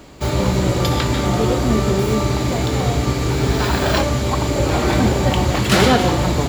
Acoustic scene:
cafe